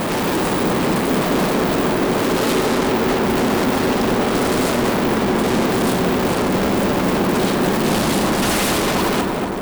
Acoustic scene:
bus